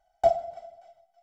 jillys sonar3
Sonar sound made with granulab from a sound from my mangled voices sample pack. Processed with cool edit 96. Shortened file length.
environmental-sounds-research, synthesis, sonar, jillys, granular